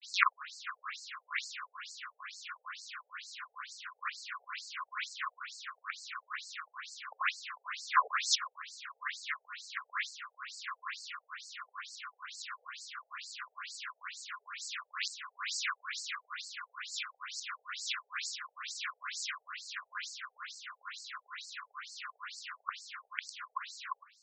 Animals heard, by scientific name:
Isophya modesta